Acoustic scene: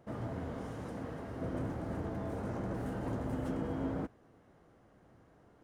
bus